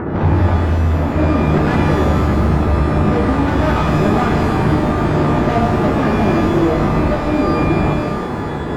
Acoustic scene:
subway